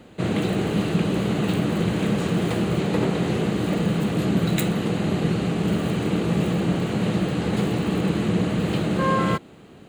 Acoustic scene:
subway